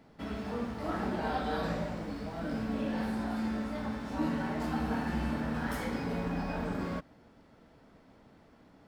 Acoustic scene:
crowded indoor